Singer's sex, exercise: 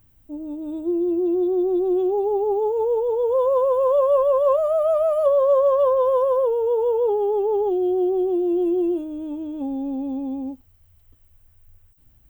female, scales